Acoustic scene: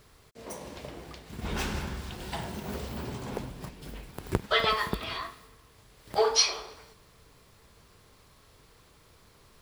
elevator